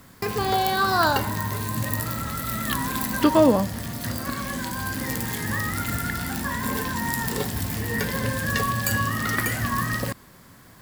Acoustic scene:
restaurant